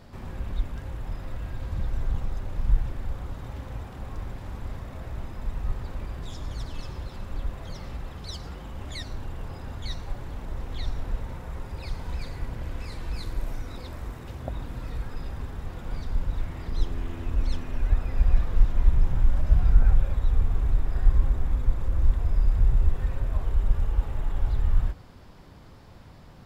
city park Tel Aviv Israel
city park in Tel Aviv Israel